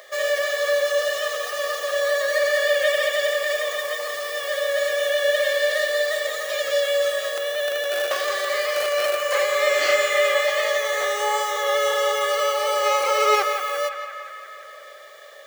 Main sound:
mosquito